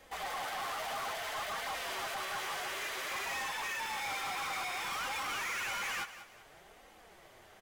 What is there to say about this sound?
radio am 02
Fully synthesized AM/shortwave abstract radio sounds. This is not recording, but track made with VST synthesizers and effects.
Sounds are abstract, there is no voice or meaningful transmission behind them. They recall overall atmosphere of shortwave radio.
shortwave, interference, radio-static, static, am-radio, radio, noise, am, radiostation